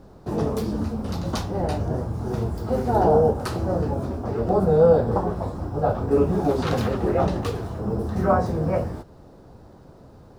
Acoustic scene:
crowded indoor